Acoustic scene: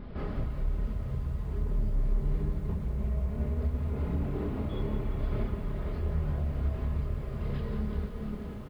bus